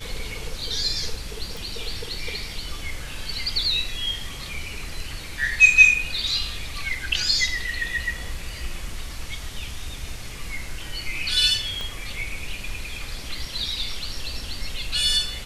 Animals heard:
Apapane, Hawaii Akepa, Hawaii Amakihi, Iiwi